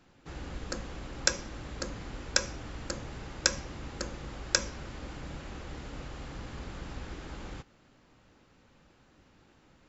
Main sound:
valve